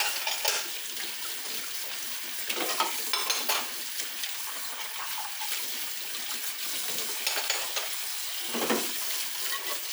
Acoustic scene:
kitchen